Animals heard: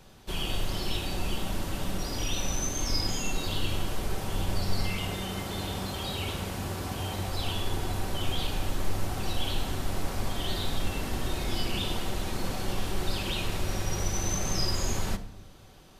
Black-throated Green Warbler, Hermit Thrush, Red-eyed Vireo